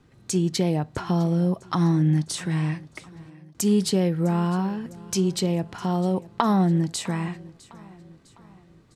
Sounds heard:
female speech and woman speaking, speech, human voice